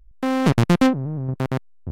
Untitled song5
Loops generated in Propellerhead Reason software.